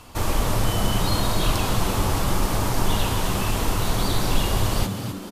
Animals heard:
Hermit Thrush, Red-eyed Vireo